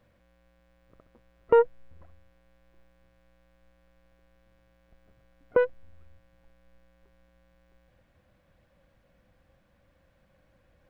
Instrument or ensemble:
electric guitar